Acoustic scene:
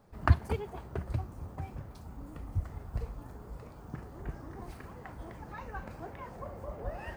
park